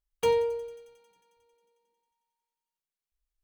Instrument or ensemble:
harpsichord